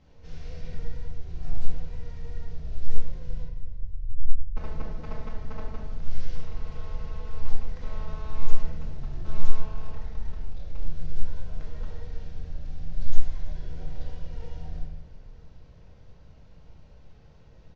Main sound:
mosquito